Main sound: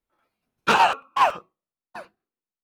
throat clearing